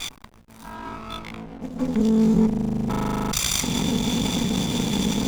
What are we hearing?
Some IDM In fruity loops.... Yay
Mostly taking made drumloops and melodies and changing the time and pitch to miniscule amounts.